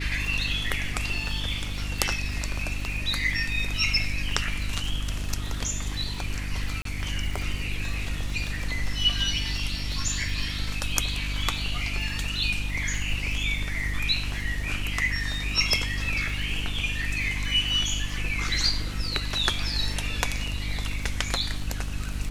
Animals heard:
Chinese Hwamei, Hawaii Amakihi, Iiwi